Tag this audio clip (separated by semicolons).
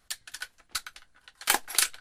aug; magazine; load; rifle; click; airsoft; gun; metal; reload